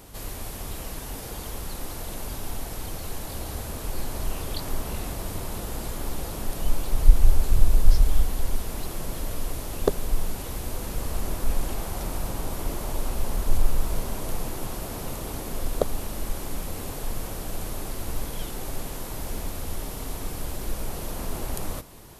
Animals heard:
Eurasian Skylark, Hawaii Amakihi